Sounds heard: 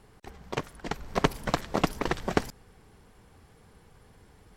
run